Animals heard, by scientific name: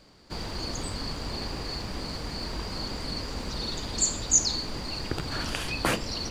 Gryllus campestris